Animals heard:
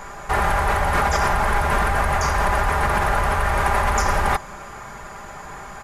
Hooded Warbler